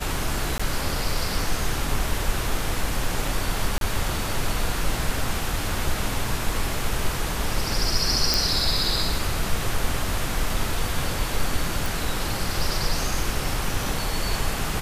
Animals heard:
Black-throated Blue Warbler, Black-throated Green Warbler, Blackburnian Warbler, Dark-eyed Junco, Pine Warbler